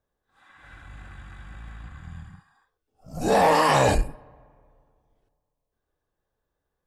Monster growl and roar sounds. I recorded my own voice with a Blue Yeti mic, then edited the sound in Audacity.